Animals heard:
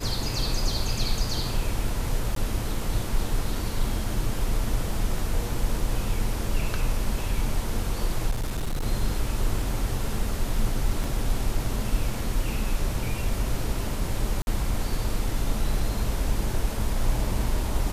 American Robin, Eastern Wood pewee, Ovenbird